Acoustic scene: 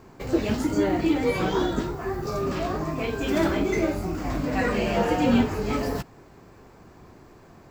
crowded indoor